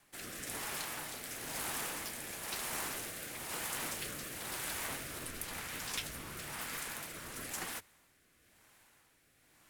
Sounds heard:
rain, water